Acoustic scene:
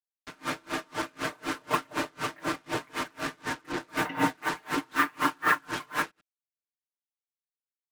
kitchen